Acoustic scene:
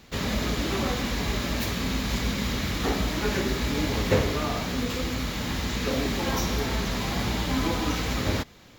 cafe